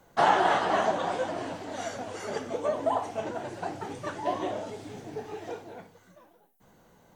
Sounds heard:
crowd, laughter, human group actions, human voice